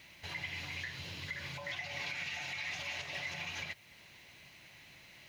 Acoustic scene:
restroom